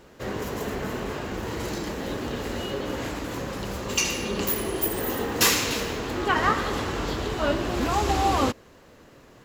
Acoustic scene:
crowded indoor